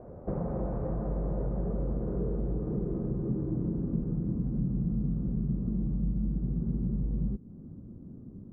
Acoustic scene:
elevator